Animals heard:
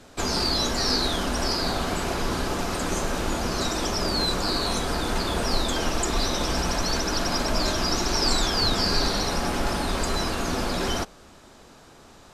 Rufous-collared Sparrow